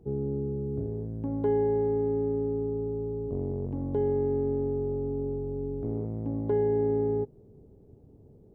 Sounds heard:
piano, keyboard (musical), musical instrument, music